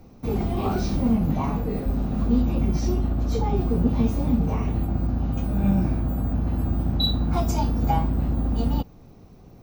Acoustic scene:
bus